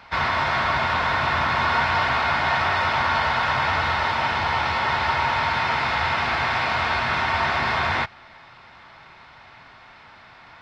tube radio shortwave longwave noise interference hiss faint signal
A faint radio signal with a bit of hiss, captured on an old tube radio with a long antenna.
tube, radio, noise, interference, faint, signal, hiss, longwave, shortwave